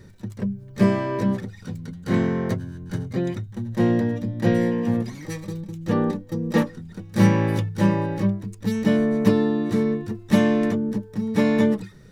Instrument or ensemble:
acoustic guitar